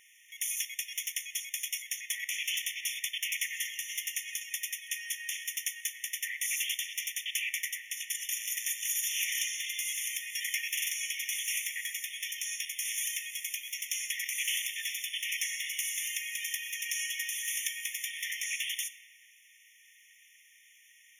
Galaga Song - 16 Weightless
It's time to get some dubstep going! You'll probably hear the original version of this song when playing Galaga Legions Deluxe. This techno musical composition that I created using OpenMPT 1.25.04.00 is what I will use in Galaga Arrangement Resurrection as well. Additional STAR WARS sound effects (including lightaber action, sparks, the sound of Darth Vader breathing, and even General Grievous coughing) are also used in this. The title of the song is "Weightless" and it is also known as "Sixteen!" The title would have been more iconic if you typed in the word WEIGHTLESS in all capital letters and replaced the IG with 16. Phew! It took lots of hard work for me to create this! And watch out – you're gonna collide into General Grievous' loud, asthmatic coughs! The more you hear them, the more annoyed you'll get!
arrangement, composition, coughs, dance, dubstep, effects, electronic, galaga, galaxian, general-grievous, hyperspace, lord-vader, modplug-tracker, music, musical, music-creation, noise, openmpt, sfx, sixteen, sound-effects, sparks, star-wars, stereo, synth, synthesized, techno, video-games, vortex, weightless